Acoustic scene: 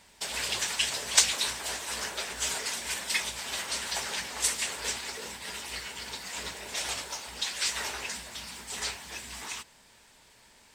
restroom